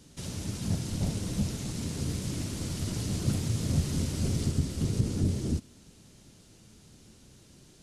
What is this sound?
Rainy night
I didn't notice many good rain sounds on this site so I decided to leave my mic recording beside my window :P it's pretty short but enjoy
Recorded with Sony HDR PJ260V then edited with Audacity
ambient, sound, shower, low, bassy, deep, thunder, ambiance, rumble, ambiant, rain, ambience, atmosphere, rolling